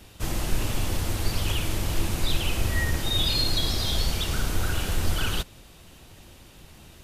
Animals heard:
American Crow, Chestnut-sided Warbler, Hermit Thrush, Red-eyed Vireo